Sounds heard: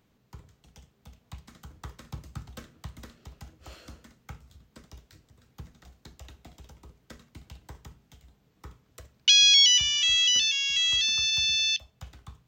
keyboard typing, phone ringing